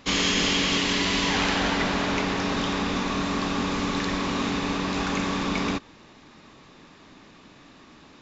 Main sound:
pump